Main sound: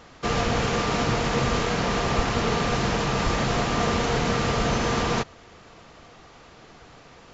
fan